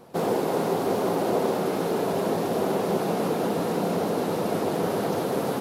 Recorded this inside a car. An attempt to record a car wash. Recorded with an iPhone using Voice Memos.
car, wash, auto, clean, cleaning, brush